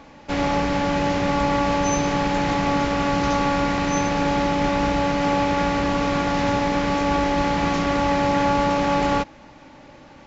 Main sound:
fan